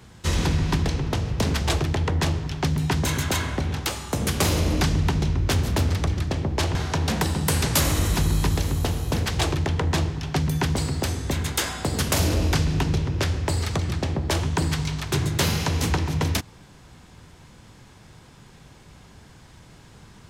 Action Percussion Ensemble 1 The Division (110 BPM)
Action Percussion Ensemble Inspired from The Video Game "Tom Clancy's The Division".
loop, action-percussion, drums, percussion-loop, 110-bpm, hollywood, rhythmic, cinematic-percussion